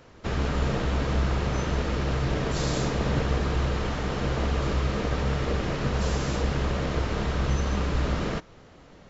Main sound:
fan